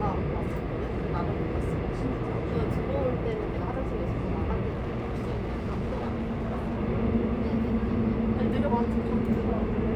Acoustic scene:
subway